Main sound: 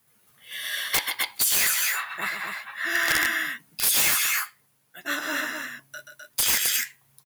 sneeze